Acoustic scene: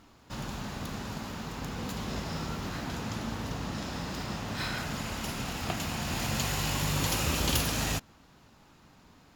street